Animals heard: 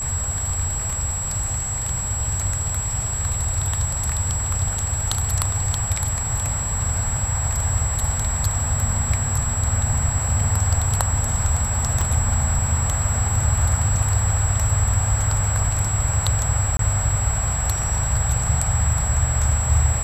unidentified bird